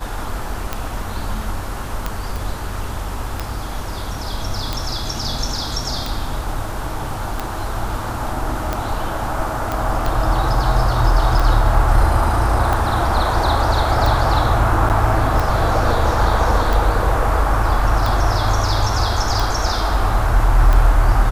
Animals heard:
Ovenbird, Red Squirrel, Red-eyed Vireo